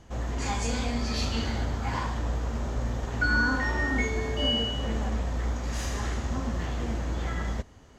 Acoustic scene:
subway station